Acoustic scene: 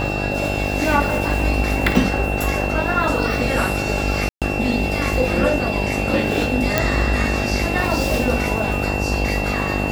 cafe